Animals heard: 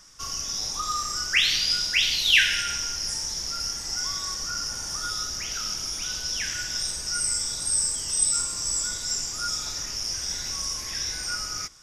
Black-faced Cotinga, Hauxwell's Thrush, Screaming Piha, White-throated Toucan